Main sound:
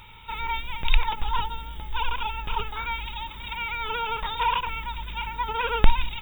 mosquito